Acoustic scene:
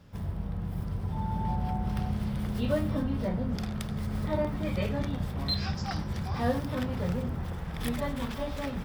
bus